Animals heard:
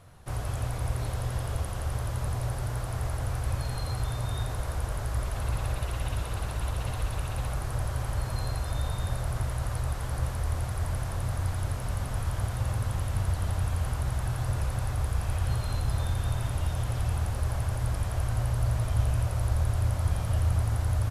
Black-capped Chickadee